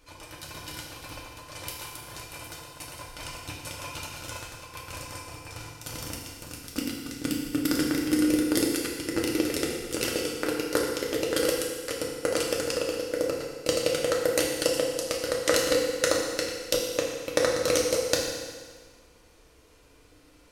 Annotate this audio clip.
a close up recording of popcorn popping in a metal pot on an open burner
close-up, loud, metal, open, popcorn, popping, pot, stove-top